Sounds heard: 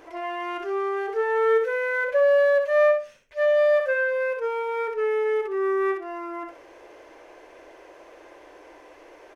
wind instrument and woodwind instrument, musical instrument, music